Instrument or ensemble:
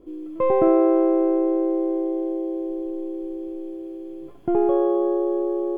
electric guitar